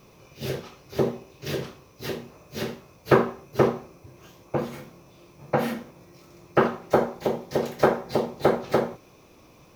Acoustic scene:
kitchen